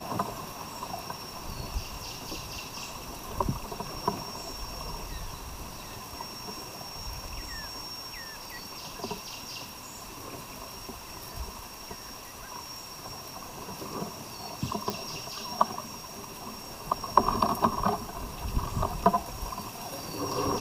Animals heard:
African Emerald Cuckoo, Cinnamon Bracken-Warbler